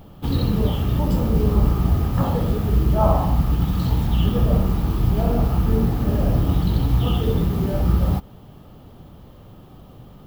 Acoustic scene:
residential area